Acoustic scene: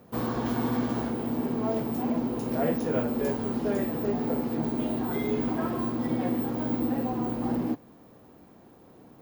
cafe